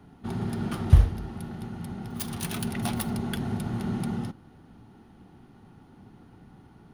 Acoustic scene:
kitchen